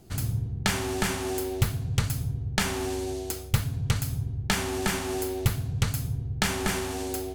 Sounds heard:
bass drum, snare drum, drum kit, drum, percussion, musical instrument, music